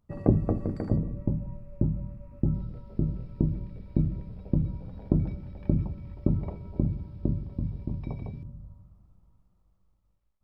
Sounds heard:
wind chime, chime, bell